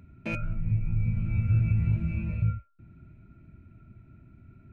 atmosphere noise 001
White noise processed with FIR-filter.
atmosphere, engine, film, horror, industrial, noise, sci-fi